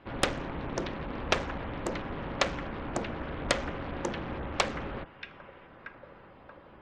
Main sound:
valve